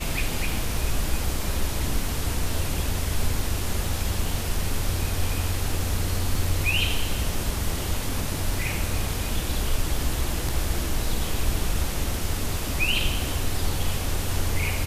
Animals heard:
Great Crested Flycatcher